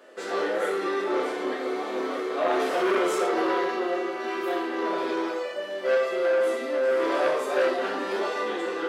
Prague, Staro Mesto, City Center part.8 - Country roads, bar Svejk
Old guy playing "Country roads" in bar Svejk/Schweik in city center of Prague, Czech Republic on 21th of December 2013. Recorded with Zoom H-1.
accordeon, ambience, ambient, atmosphere, bar, city, country, crowd, field-recording, live, music, people, prag, prague, praha, restourant, roads, schweik, svejk